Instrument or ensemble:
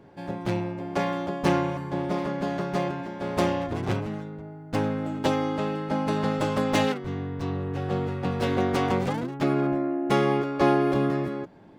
acoustic guitar